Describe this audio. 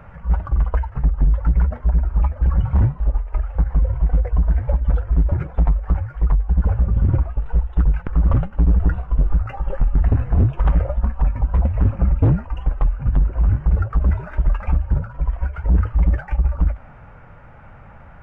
bubbling sewer
made it with glass bottle of tarhun
ambience, ambient, atmosphere, bubbling, creepy, dark, Gothic, haunted, phantom, scary, spooky, suspense, terrifying, terror